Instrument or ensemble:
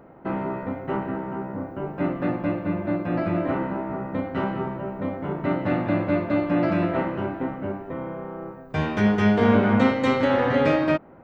solo piano